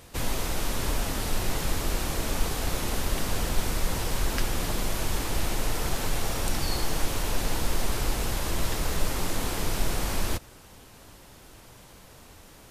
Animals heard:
Black-throated Green Warbler